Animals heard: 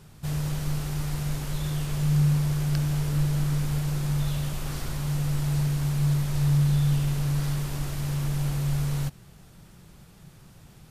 Blue-headed Vireo